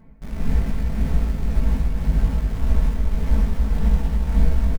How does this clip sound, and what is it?
An ambient sound, best experienced in
a quiet environment, as the sound is
best enjoyed at a moderate volume level.
Completely manufactured or created with
Audacity with a basic noise file.
There are very slight nuances or
discrepancies with the sound; it it not
a perfect monotone track, given the
initial sample is not a tone but a white
noise sample.